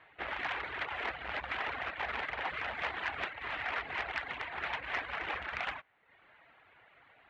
Lancaster Gate - Aggressive water fountain
ambiance, ambience, ambient, atmosphere, background-sound, city, field-recording, general-noise, london, soundscape